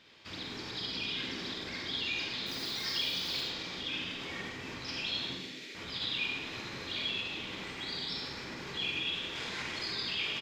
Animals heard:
Black-capped Chickadee, Ovenbird, Red-eyed Vireo, White-breasted Nuthatch